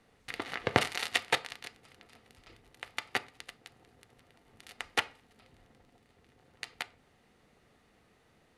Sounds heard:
crackle